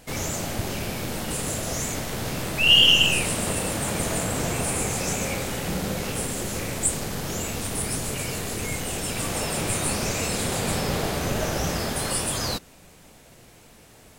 morning-birds short03
Recording taken in November 2011, at a inn in Ilha Grande, Rio de Janeiro, Brazil. Birds singing, recorded from the window of the room where I stayed, using a Zoom H4n portable recorder.
morning, field-recording, birds, bird, rio-de-janeiro, ilha-grande, brazil